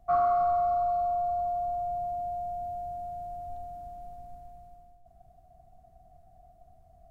One of a pack of sounds, recorded in an abandoned industrial complex.
Recorded with a Zoom H2.
percussive, high-quality, metal, city, percussion, metallic, field-recording, clean, urban, industrial